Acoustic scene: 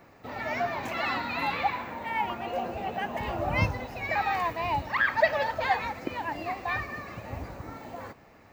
residential area